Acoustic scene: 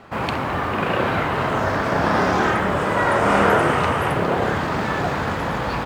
residential area